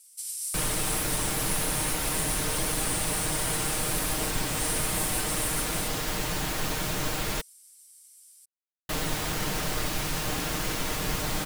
Snake Pit
I needed the sound of snakes hissing angry on the head of a "Medusa" in a Helloween-Radioplay - so here they are :) Recorded with Beringer B10, ESI Maya and Adobe Audition, done some processing (EQ, light chorus) - the Sound is loopable!
Voice, Snakes, Snakepit